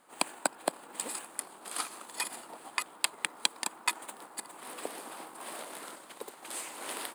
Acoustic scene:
street